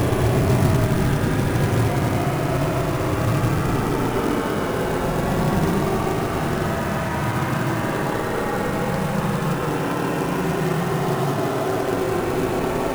Mid-range field recording taken on Varick St. in Manhattan, New York, near the corner of King St.
The recording was made on a Saturday morning at about 6 AM and features flowing traffic with diverse cars, trucks and buses. Not many people are about at this hour, making for a nice, neutral backdrop for urban scenes.
Recording conducted with a Zoom H2, mics set to 90° dispersion.
ambience, ambient, bus, busy, car, cars, city, close-range, field-recording, morning, New-York, noise, noisy, NY, street, traffic, truck